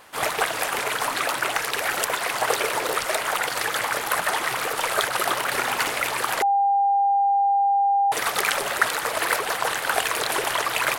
Field recording of a river in Norway. Taken with a zoom h4 recorder.